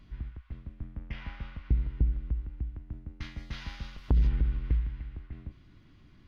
a custom drum beat programned long time ago, still sounds fresh, loud and quite useful in many ways.